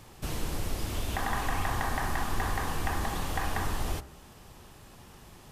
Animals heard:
Red-eyed Vireo, Yellow-bellied Sapsucker